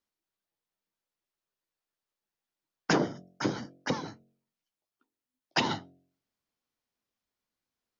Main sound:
cough